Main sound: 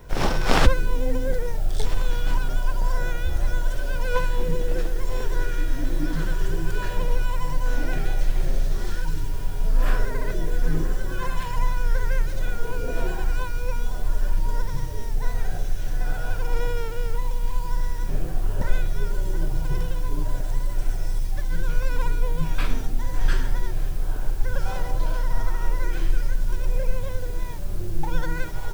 mosquito